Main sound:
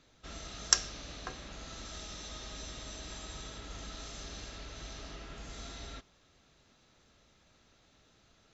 valve